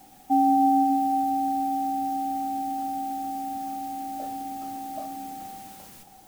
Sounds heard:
musical instrument, music